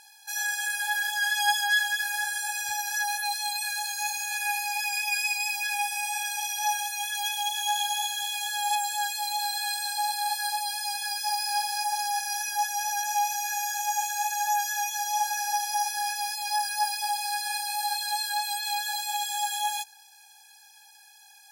Q Saw LFO-ed filter sweep - G#5
This is a saw wave sound from my Q Rack hardware synth with a low frequency filter modulation imposed on it. Since the frequency of the LFO is quite low, I had to create long samples to get a bit more than one complete cycle of the LFO. The sound is on the key in the name of the file. It is part of the "Q multi 004: saw LFO-ed filter sweep" sample pack.
electronic, filtered, saw, waldorf, synth, multi-sample